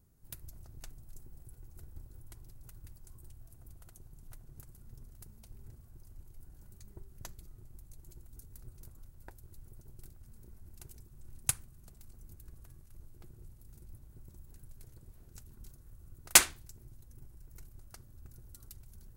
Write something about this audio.
Field recording of wood burning in my fireplace.
field-recording, fire, fire-wood